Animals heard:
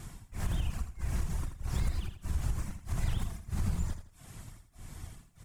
Black-capped Chickadee, Red-eyed Vireo